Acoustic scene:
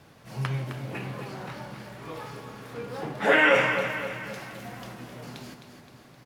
crowded indoor